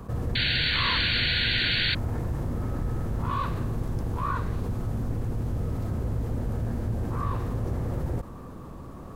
A raven flying by overhead in a forest on Gabriola Island off the coast of BC. Some droney ambiance from steel mill across the water in Nanaimo. As the raven flies overhead, it is remarkable how well the mic picked up the flapping of its wings. Recorded with a Zoom H2.
caw, flyby, wing